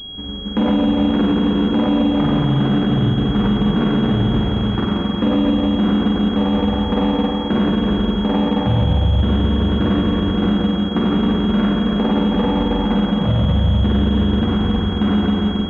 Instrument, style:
drum kit, neworleans